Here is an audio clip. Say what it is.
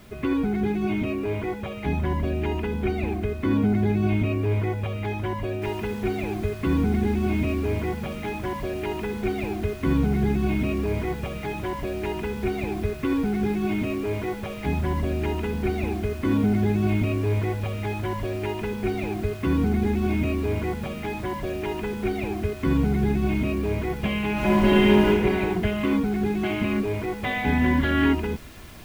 Guitar and Piano Music
Free, Guitar, Loop, Music, Piano, Sound